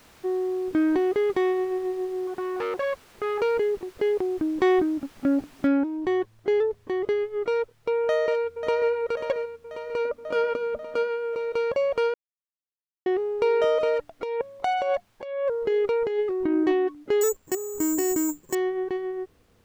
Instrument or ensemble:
acoustic guitar